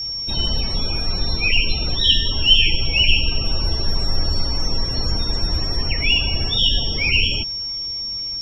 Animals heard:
Black-throated Green Warbler, Hermit Thrush, Scarlet Tanager